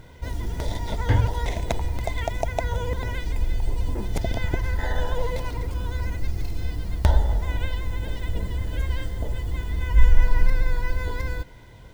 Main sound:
mosquito